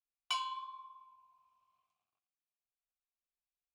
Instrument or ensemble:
agogo bells